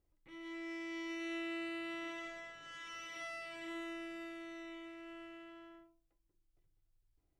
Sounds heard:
bowed string instrument, musical instrument, music